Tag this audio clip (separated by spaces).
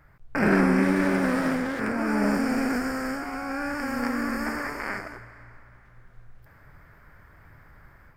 Creature Growl Horror Monster Scary Zombie